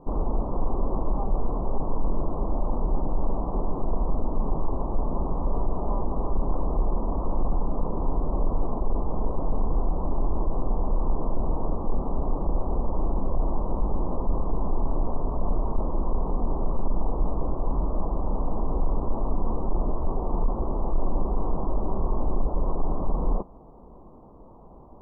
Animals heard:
Swainson's Thrush